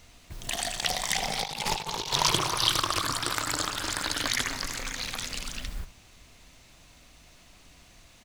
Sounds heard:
fill (with liquid), liquid